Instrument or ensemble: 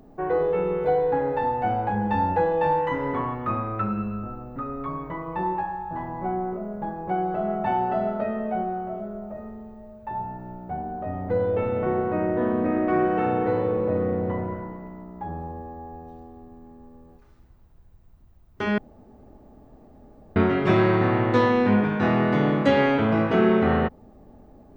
solo piano